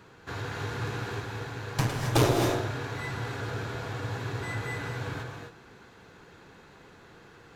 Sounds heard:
microwave